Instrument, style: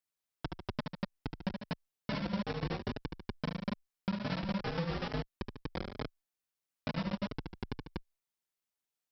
drum kit, rock